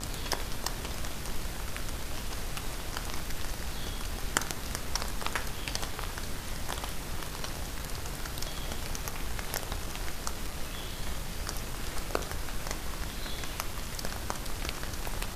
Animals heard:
Blue-headed Vireo